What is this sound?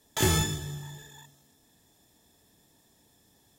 Selecting right answer - speed 4
selection, right, stab, correct, game, fast